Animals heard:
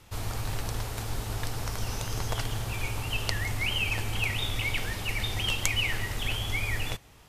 Black-throated Blue Warbler, Rose-breasted Grosbeak